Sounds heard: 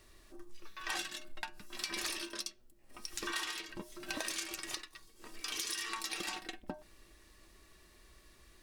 rattle